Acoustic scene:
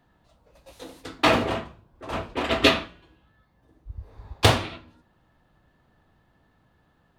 kitchen